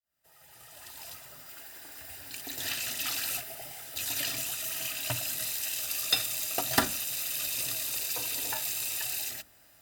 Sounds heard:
sink (filling or washing), water tap and faucet, domestic sounds and home sounds